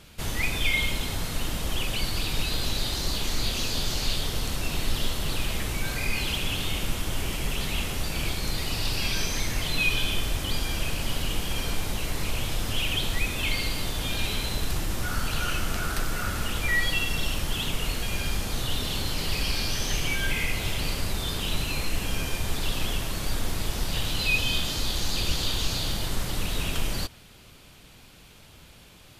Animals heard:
American Crow, Black-throated Blue Warbler, Blue Jay, Eastern Wood pewee, Ovenbird, Red-eyed Vireo, Rose-breasted Grosbeak, Wood Thrush